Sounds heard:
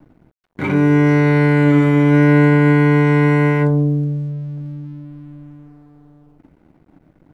bowed string instrument, musical instrument, music